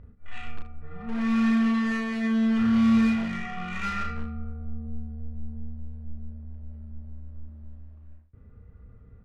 Corto Grave
bohemia glass glasses wine flute violin jangle tinkle clank cling clang clink chink ring